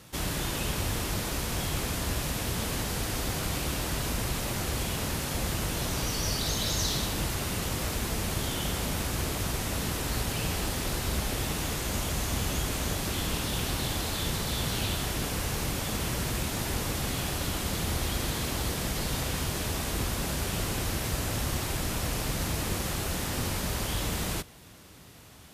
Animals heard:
Black-and-white Warbler, Chestnut-sided Warbler, Ovenbird